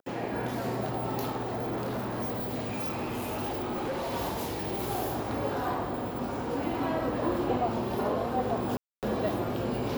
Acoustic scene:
cafe